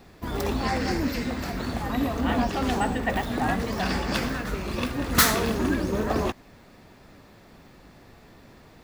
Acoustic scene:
park